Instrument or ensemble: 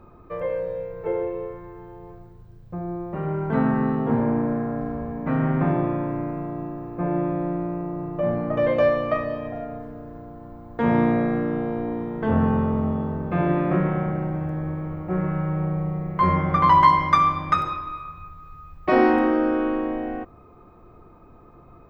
solo piano